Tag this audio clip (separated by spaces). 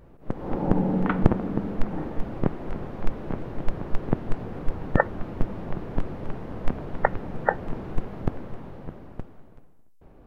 guitar tension vinyl